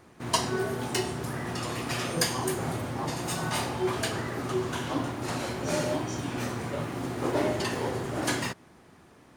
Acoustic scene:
restaurant